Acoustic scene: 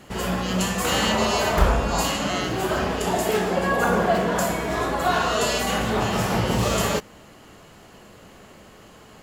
cafe